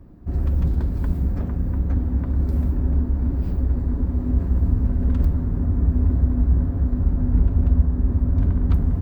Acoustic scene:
car